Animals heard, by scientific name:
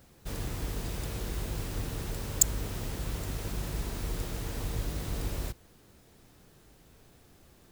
Eupholidoptera schmidti